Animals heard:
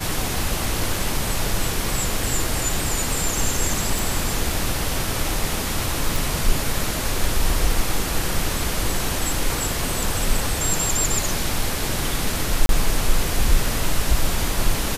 Golden-crowned Kinglet